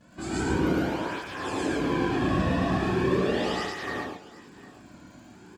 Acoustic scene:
subway